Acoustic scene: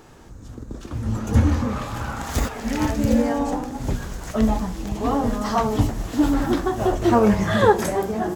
elevator